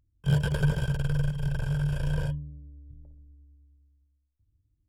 wire scraperelease 6
A small piece of thin steel wire recorded with a contact microphone.
sound, wire, soundeffect, contact, effect, fx, steel, metal, close, microphone, sfx